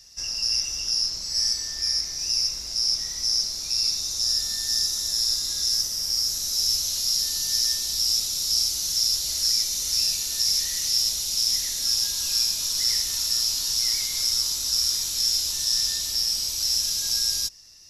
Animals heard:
Black-faced Antthrush, Gray Antbird, Hauxwell's Thrush, Screaming Piha, Thrush-like Wren